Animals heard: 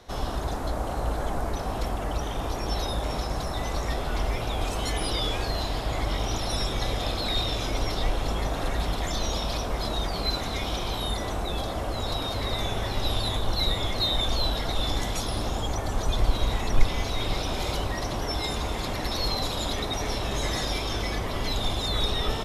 unidentified bird